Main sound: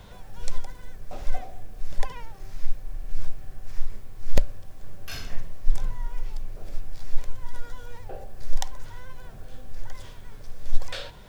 mosquito